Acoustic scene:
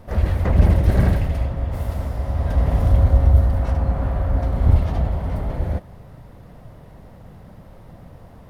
bus